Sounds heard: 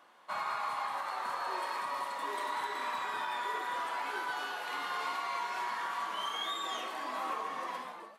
screaming, crowd, cheering, human voice, human group actions